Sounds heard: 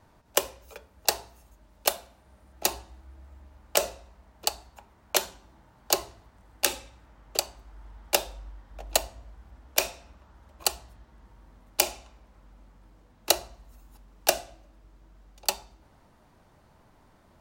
light switch